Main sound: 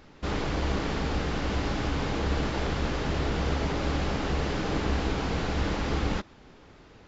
fan